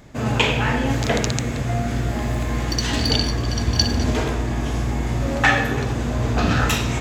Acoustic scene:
cafe